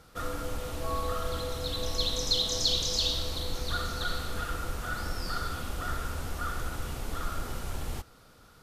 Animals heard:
American Crow, Eastern Wood pewee, Ovenbird